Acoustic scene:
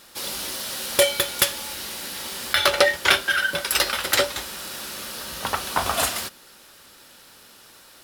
kitchen